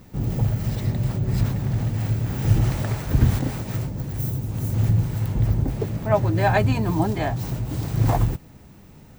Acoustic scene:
car